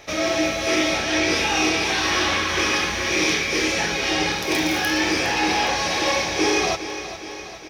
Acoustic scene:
restaurant